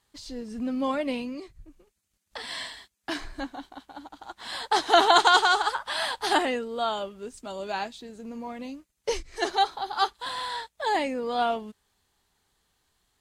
laughing/evil: I love the smell of ashes in the morning
laughing, love, ashes, voice, sample, I, smell, evil, morning, female